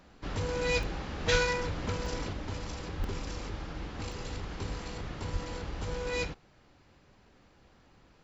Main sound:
slide rail